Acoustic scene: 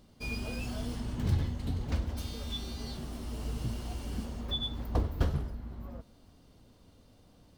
bus